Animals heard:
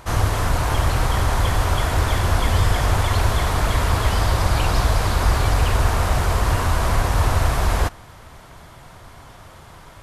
Northern Cardinal